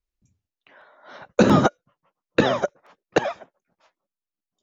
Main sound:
cough